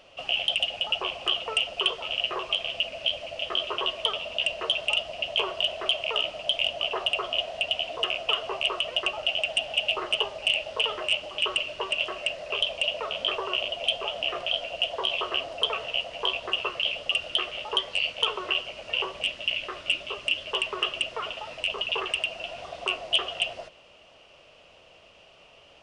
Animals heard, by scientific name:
Boana faber, Leptodactylus latrans, Rhinella icterica, Sphaenorhynchus surdus